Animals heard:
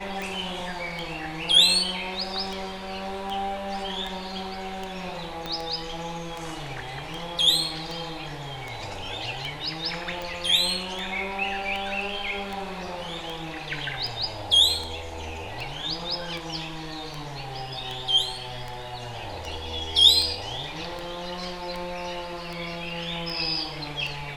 Apapane, Iiwi, Omao, Red-billed Leiothrix